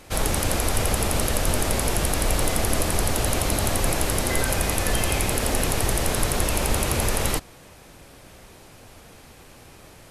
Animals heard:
Wood Thrush